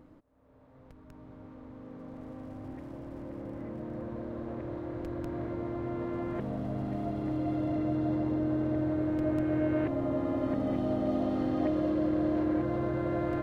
A soft and relaxing sound made from Rhodes sounds, a lot of reverb, some granular synthesis and some pitch and speed adjustments. Perhaps a good intro to something.
ambient, granular, quiet, relaxing, sound-design